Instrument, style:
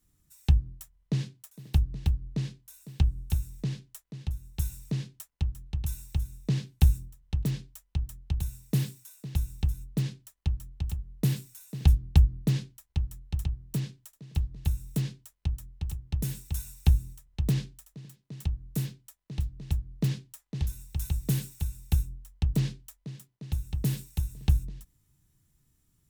drum kit, rock